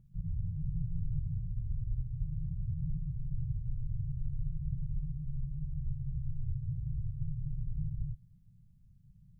Coagula Science! 9 - Rumble!
Synthetic sound.
Made in Coagula.
startrek, epic, shaking, down, energy, fiction, noise, rumbling, sci-fi, rumble, shock, scifi, star, starwars, cinematic, ship, quake, starship, science, earthquake